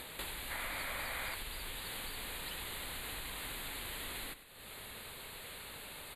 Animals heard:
Hawaii Amakihi